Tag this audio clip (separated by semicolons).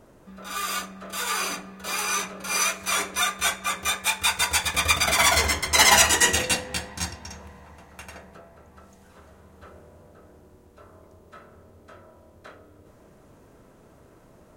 fx; sound-effect; piano; acoustic; effect; sound; industrial; horror; soundboard